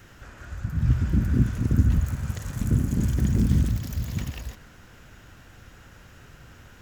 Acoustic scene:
residential area